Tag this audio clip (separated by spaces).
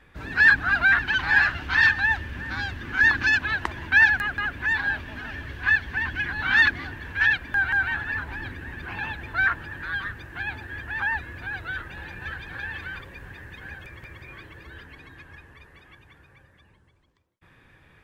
chen-caerulescens snow-geese